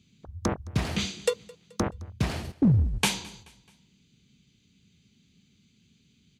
experimented on dubstep/grime drum loops
dubstep, drum, loop, grime, dub, 140, 140bpm